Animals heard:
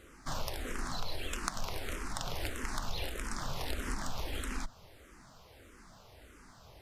Red-eyed Vireo